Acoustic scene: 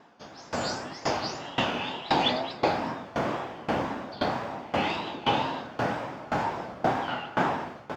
park